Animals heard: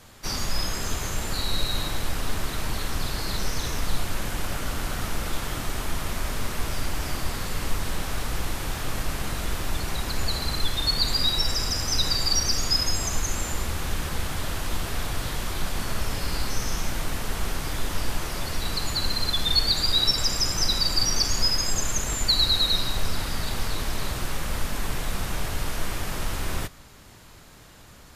Black-throated Blue Warbler, Ovenbird, Winter Wren